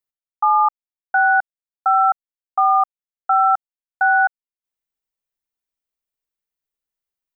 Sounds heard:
telephone, alarm